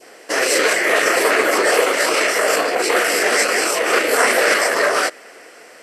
Broken Computer\ Voices\ Ambient Alien Atmosphere
Cool creepy sound effect for a game. I also added a few distortion effects.
AlienAtmosphere, BrokenComputer, ErieVoices